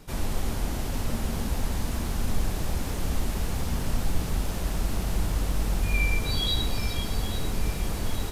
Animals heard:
Hermit Thrush